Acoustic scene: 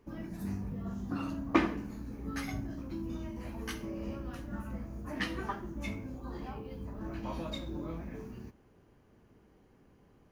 cafe